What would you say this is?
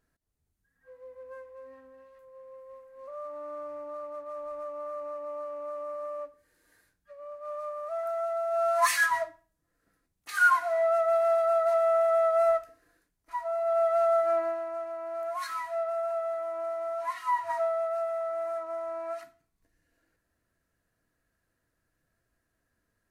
Kaval Play 09
Recording of an improvised play with Macedonian Kaval